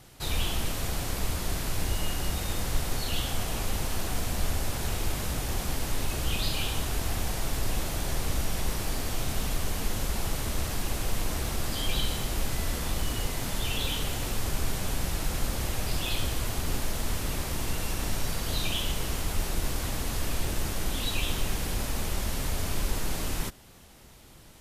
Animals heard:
Hermit Thrush, Red-eyed Vireo